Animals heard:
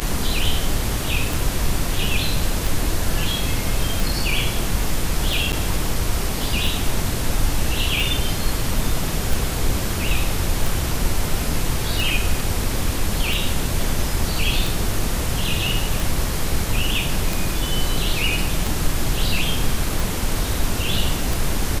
Hermit Thrush, Red-eyed Vireo